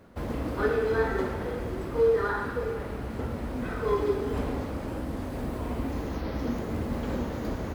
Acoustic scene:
subway station